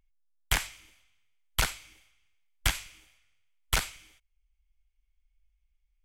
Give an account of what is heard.
Multi layered recording of clapping and clicking. with a touch of reverb on the clicks.